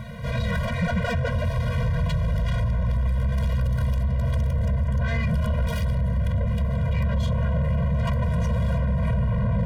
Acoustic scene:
car